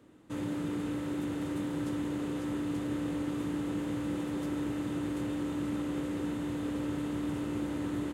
Airplane cabin ambience / atmosphere Airbus A330-300